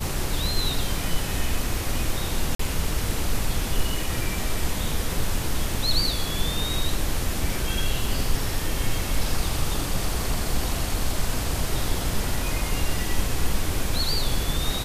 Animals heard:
Eastern Wood pewee, Red Squirrel, Wood Thrush